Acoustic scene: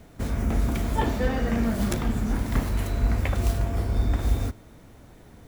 subway station